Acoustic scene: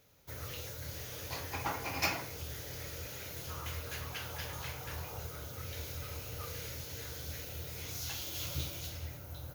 restroom